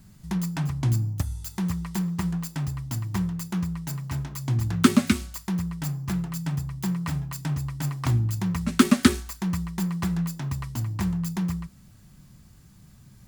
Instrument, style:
drum kit, latin